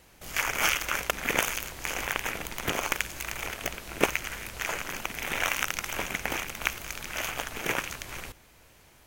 A quick walking sound I made for my game using a wrapper and a Turtle Beach headset.